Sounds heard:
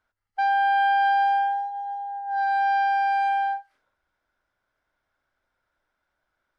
wind instrument and woodwind instrument, musical instrument, music